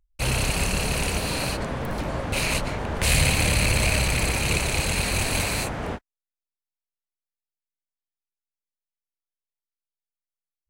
AmCS JH TI20 gggggg
Sound collected at Amsterdam Central Station as part of the Genetic Choir's Loop-Copy-Mutate project
Time, Amsterdam